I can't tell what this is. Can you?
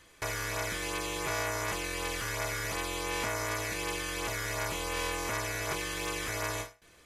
eventsounds4 - Distorted Alarm
bleep, blip, bootup, click, clicks, desktop, effect, event, game, intro, intros, sfx, sound, startup